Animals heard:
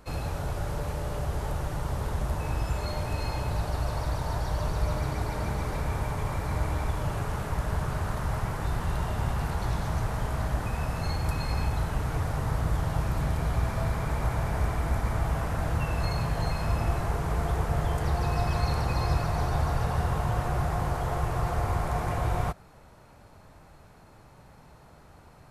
Blue Jay, Northern Cardinal, Swamp Sparrow